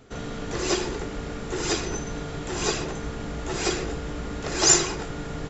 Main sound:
slide rail